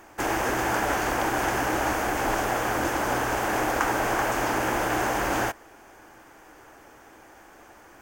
RAIN INT GARAGE 5-22-2013
Moderately heavy late night rainstorm recorded 22 May 2013 inside my garage in Beaverton, Oregon. Character is muted outside rainfall and roof with occasionall close-field sounds of dripping and impacting raindrops on door. Intensity of rain ebbs and flows throughout clip.
Recorded with Canon T4i DSLR & PolarPro stereo mic. Track stripped out with Quicktime Pro.
ambient, field-recording, interior, muted, rain